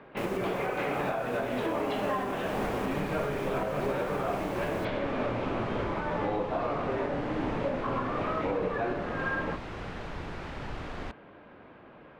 airport small waiting room light crowd kid Pasto Narino, Colombia1
airport small waiting room light crowd kid Pasto Narino, Colombia
small, light, waiting, room, airport, crowd